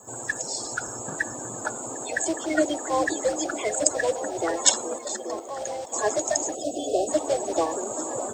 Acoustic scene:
car